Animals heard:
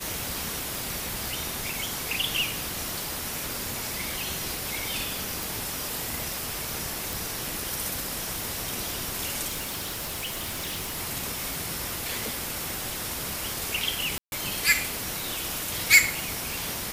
Common Bulbul, White-bellied Go-away-bird